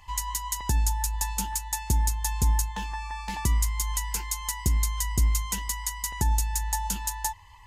Rap beat loop in which I used some piano samples. Created in LMMS.